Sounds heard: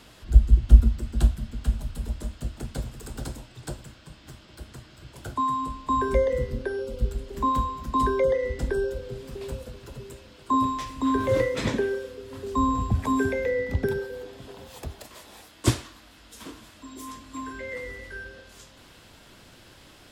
footsteps, keyboard typing, phone ringing